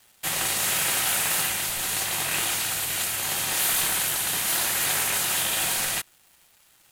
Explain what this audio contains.
Pouring water into a hot saucepan
Pouring a small amount of hot water into an empty hot frying pan. The water boils instantly, then the sound stops as the pan boils dry.
A second far larger quantity of water is poured in, this time until the pan goes off the boil.
boiling, hissing, frying-pan, Kitchen, frying, cooking, bubbling, water, saucepan, hiss